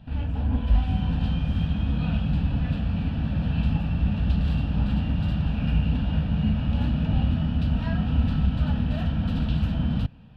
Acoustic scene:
subway